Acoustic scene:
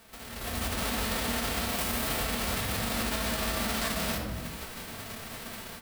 residential area